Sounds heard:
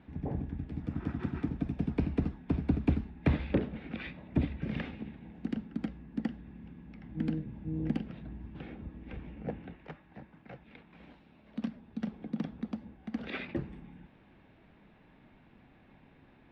keyboard typing